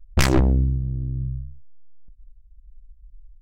A very mean synth bass. Lots of growl and a nice round tone for songs that need a strong bass.